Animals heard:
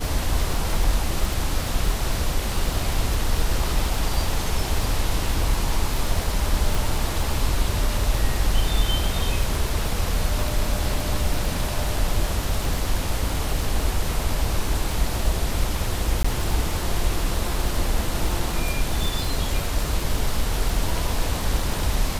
Hermit Thrush